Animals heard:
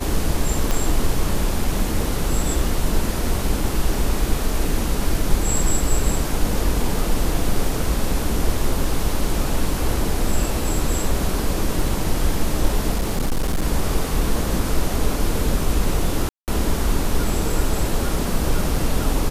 Golden-crowned Kinglet